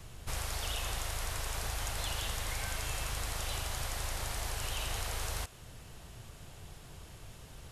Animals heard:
Red-eyed Vireo